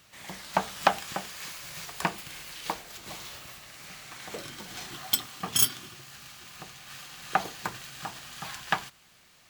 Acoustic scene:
kitchen